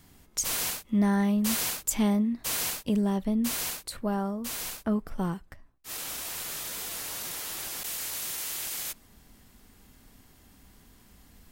5th-order Ambisonics Clock Test (voice + white noise)
This is a synthesised 5th order Ambisonics test file. The exchange format is: SN3D normalisation with ACN channel order.
A recorded voice says each hour clockwise in the respective positions as if the listener is located in the center of a huge horizontal clock, and looking at the location of the hour number 12. A white noise follows each spoken word, and four additional noise signals are played in four positions near to the top of the sphere.
This test audio uses sounds from the pack "Numbers 0-20" by tim.kahn
This test audio was generated using Ambiscaper by andresperezlopez
Voice, Spatial, 3D-sound, Ambisonic, Noise, Testing, HOA, 3D, Clock, Check, Processed, Test, Ambisonics